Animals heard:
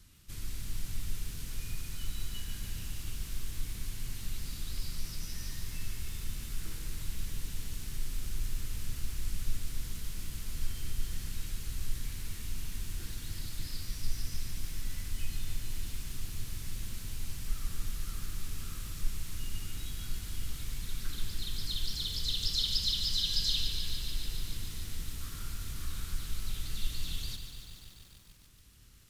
American Crow, Hermit Thrush, Northern Parula, Ovenbird, Red-winged Blackbird